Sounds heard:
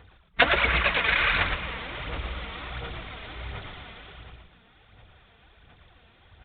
engine, car, motor vehicle (road), vehicle